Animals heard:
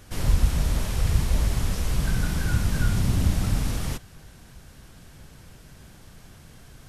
Long-tailed Manakin